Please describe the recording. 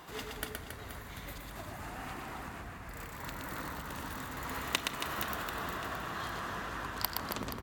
While biking across campus, I shift my gears and wait for traffic to pass as I coast down the road.